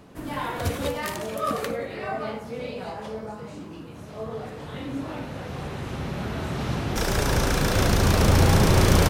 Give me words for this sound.
Friends Meeting-Going To Club
This audio file goes through a friends meeting with some alcoholic drinks. AFter that they take a taxi with destionation, the club.
friends, goodmood